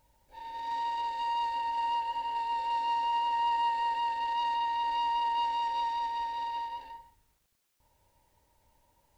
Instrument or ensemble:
violin